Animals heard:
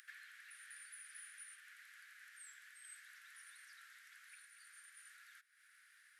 American Goldfinch, Tufted Titmouse